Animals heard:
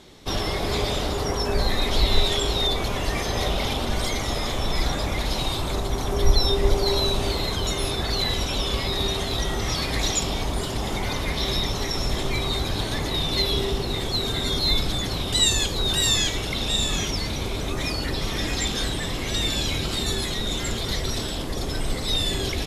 Blue Jay, unidentified bird